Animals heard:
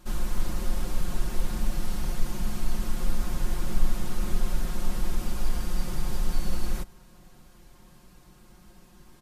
Black-throated Green Warbler, Yellow-rumped Warbler